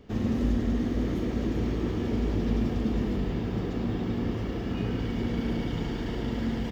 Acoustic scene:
street